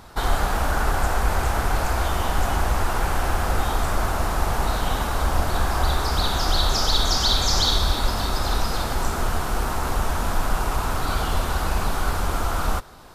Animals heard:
Ovenbird, Red-eyed Vireo